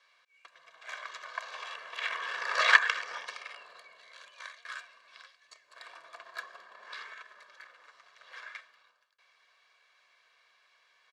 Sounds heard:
skateboard, vehicle